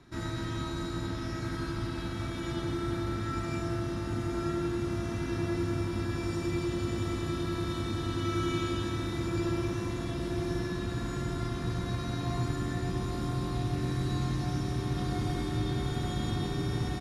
This is a compilation of spaceship cockpit noises I created for a sci-fi themed game project. Since some of the sounds weren't used in the game, I've uploaded these for everyone to use for free.
All the sounds were created with Native Instruments' Massive synthesizer and several field recordings.
You can find and download other sounds from the project in the pack.